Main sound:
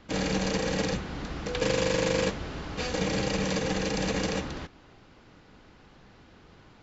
slide rail